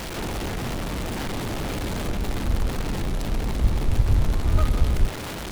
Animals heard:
Canada Goose